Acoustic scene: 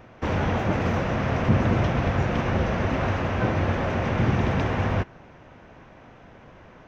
bus